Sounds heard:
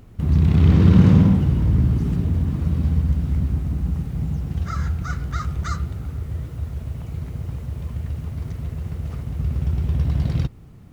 motorcycle, motor vehicle (road), vehicle